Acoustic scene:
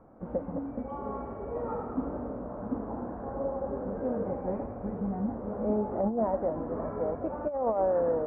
subway station